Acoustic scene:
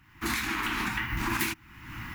elevator